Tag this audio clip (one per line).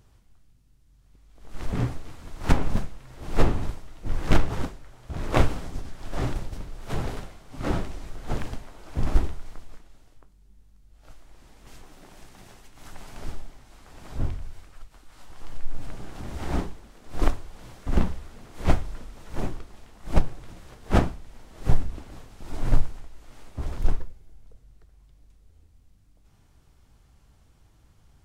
bed
covers
flap
flapping
usi-pro